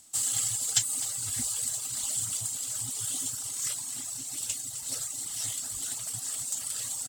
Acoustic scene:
kitchen